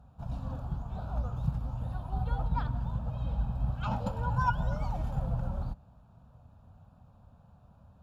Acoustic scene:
park